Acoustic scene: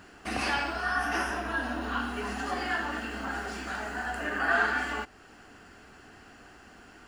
crowded indoor